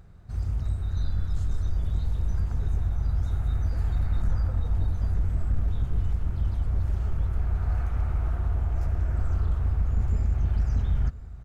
cargo ship on the river Elbe
Recording of the "City of Hamburg", a ship transporting airbus planes, sailing on the river Elbe near Hamburg towards the sea. You can hear the hum of the engine, followed by some waves. Inside mics of the Sony PCM-D50.
Here is a picture: